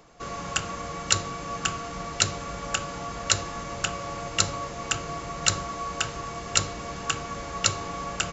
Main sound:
valve